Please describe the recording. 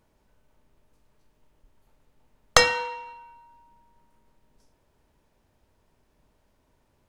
pan slam
frying pan falling